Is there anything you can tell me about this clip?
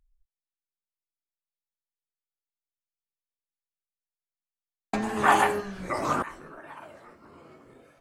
Zombie Group 8B
Multiple people pretending to be zombies, uneffected.